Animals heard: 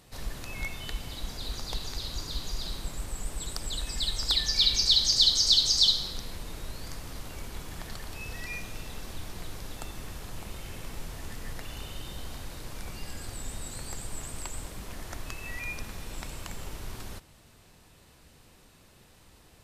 Black-and-white Warbler, Eastern Wood pewee, Ovenbird, Ruffed Grouse, Unknown, Wood Thrush